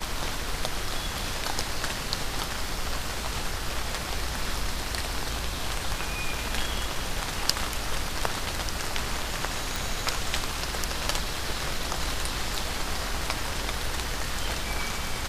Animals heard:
Golden-crowned Kinglet, Hermit Thrush, Ovenbird